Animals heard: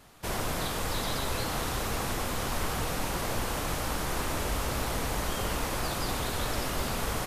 Fox Sparrow, Green-tailed Towhee